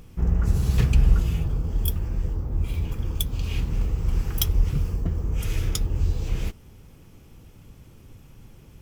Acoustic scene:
car